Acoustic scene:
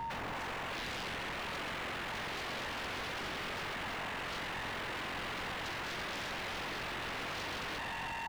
park